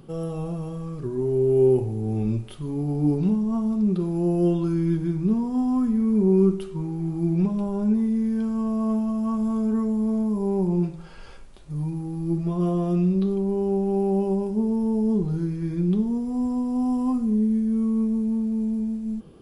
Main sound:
singing